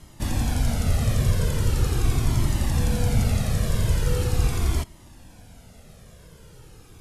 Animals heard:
Mourning Dove